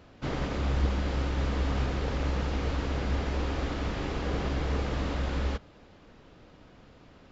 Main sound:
fan